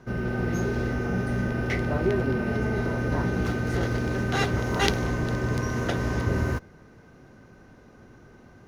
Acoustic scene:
subway